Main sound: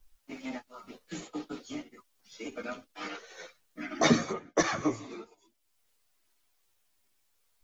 cough